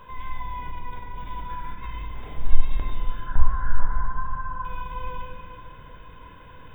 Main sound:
mosquito